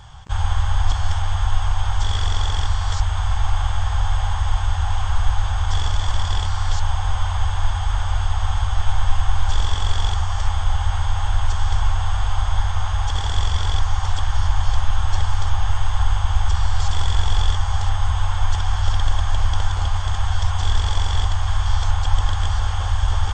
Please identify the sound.
HDD Random RW 3
HDD Random read and write